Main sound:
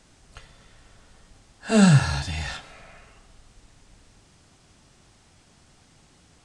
sigh